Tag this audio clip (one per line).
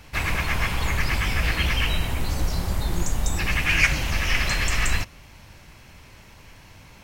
park
atmosphere
tit
le-mans
background
spring
field-recording
nature
general-noise
blackbird
birds
raven
ambient
ambience
sparrows
soundscape
sparrow
ambiance
bird
birdsong